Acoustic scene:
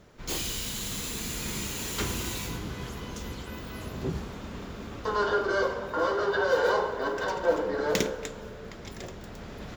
subway